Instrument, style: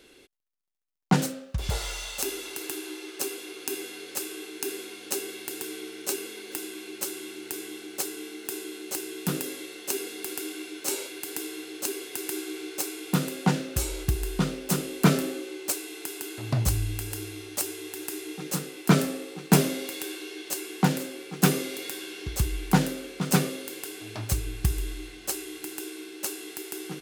drum kit, jazz